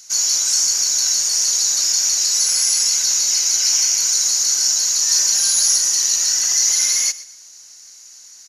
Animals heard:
Amazonian Trogon, Buff-breasted Wren, Striped Woodcreeper, unidentified bird